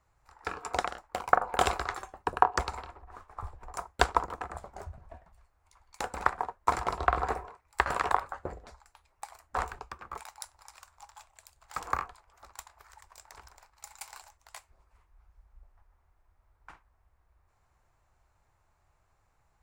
Throwing Pens
pens being thrown on table
pencil, throwing, fall, pen, pens, throw, falling